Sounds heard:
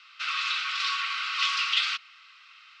phone ringing, running water, toilet flushing, vacuum cleaner